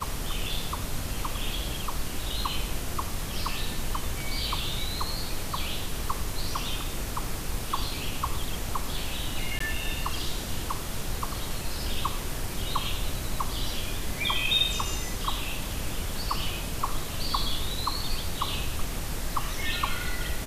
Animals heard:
Eastern Wood pewee, Hermit Thrush, Red-eyed Vireo, Unknown Mammal, Wood Thrush